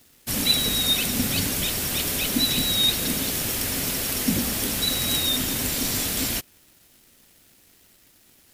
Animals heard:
Red-backed Scrub-Robin